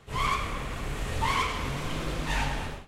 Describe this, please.
Triple wheel drift sound
Sound of a car getting out of a car park with their wheels making drift noise with the floor in big car park (noisy and reverberant ambience).